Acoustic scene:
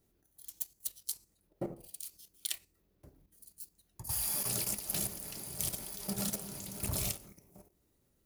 kitchen